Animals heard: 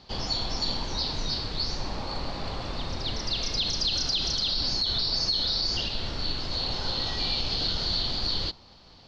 American Crow, Common Yellowthroat, Eastern Wood pewee, Indigo Bunting, Ovenbird, Red-eyed Vireo, Wood Thrush